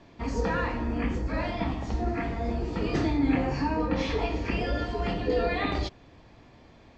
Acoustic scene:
crowded indoor